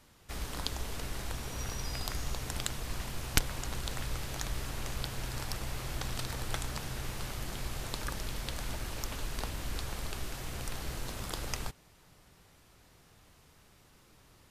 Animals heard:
Black-throated Green Warbler